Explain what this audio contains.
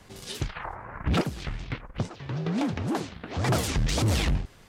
Severe crunchy "scratching" of tom roll.Taken from a live processing of a drum solo using the Boss DM-300 analog Delay Machine.
analog, glitch, lofi, warped